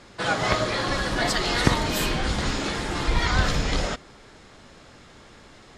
newjersey AC boardwalk mono
Monophonic snippet of Atlantic City Boardwalk recorded with DS-40 and edited in Wavosaur.
atlantic-city, boardwalk